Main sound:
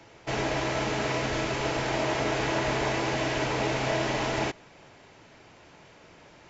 fan